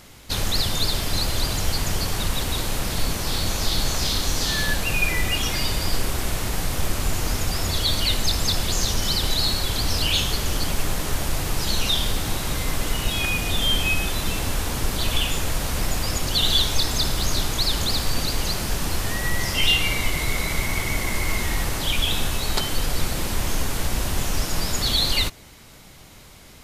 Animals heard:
American Goldfinch, Hermit Thrush, Indigo Bunting, Ovenbird, Pileated Woodpecker, Red-eyed Vireo